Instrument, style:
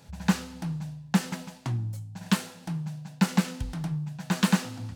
drum kit, rock